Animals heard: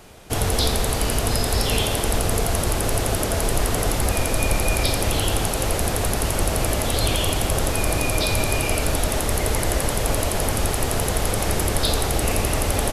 Red-eyed Vireo, Scarlet Tanager, Tufted Titmouse